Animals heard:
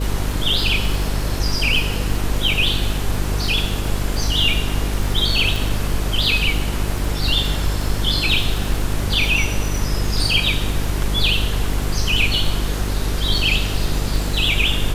Black-throated Green Warbler, Ovenbird, Red-eyed Vireo